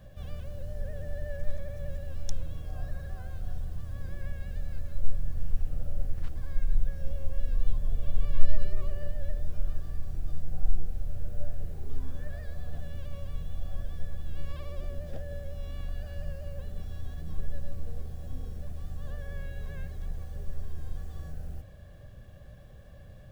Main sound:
mosquito